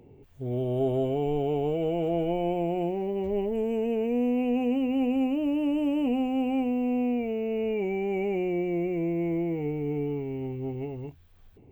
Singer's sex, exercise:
male, scales